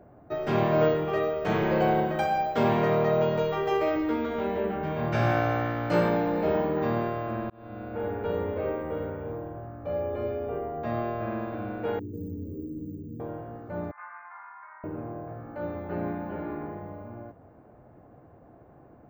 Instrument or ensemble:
solo piano